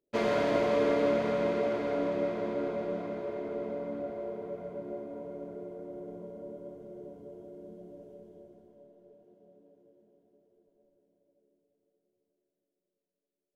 A bowed crash cymbal with some processing.
effect, transition, cymbal, bowed, fx